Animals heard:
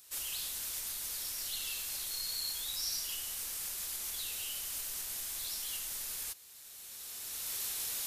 Black-throated Green Warbler, Ovenbird, Red-eyed Vireo